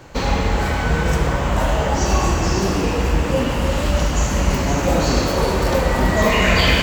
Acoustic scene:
subway station